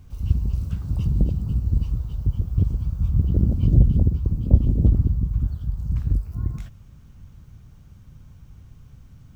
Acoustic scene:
park